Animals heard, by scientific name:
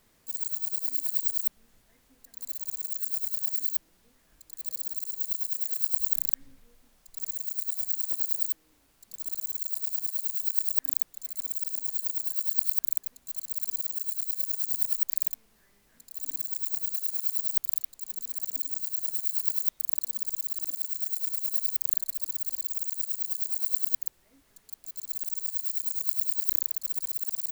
Parnassiana tymphrestos